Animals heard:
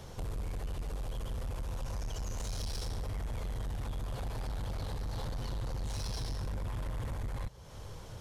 Gray Catbird, Ovenbird